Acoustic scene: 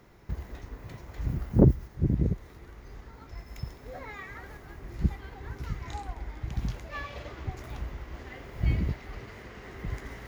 residential area